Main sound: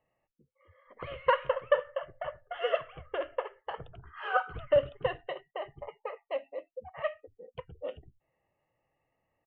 laughter